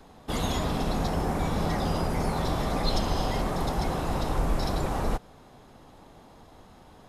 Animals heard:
Red-winged Blackbird